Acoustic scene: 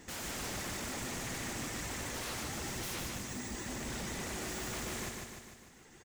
cafe